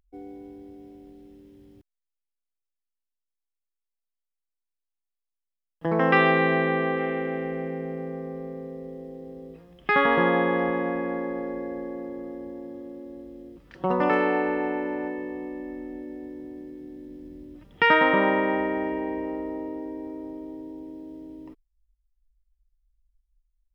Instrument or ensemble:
electric guitar